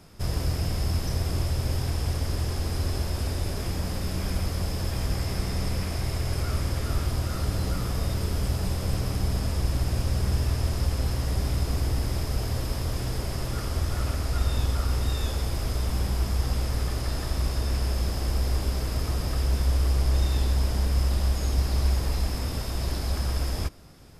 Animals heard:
American Crow, Blue Jay